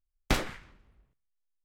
Gun Sound 4
action, effect, gun, horror, sound, sound-effect